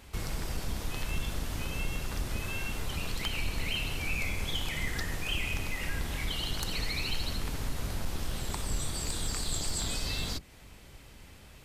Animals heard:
Black-and-white Warbler, Dark-eyed Junco, Ovenbird, Red-breasted Nuthatch, Rose-breasted Grosbeak